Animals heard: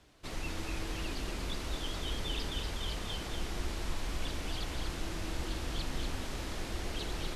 Chinese Hwamei, House Finch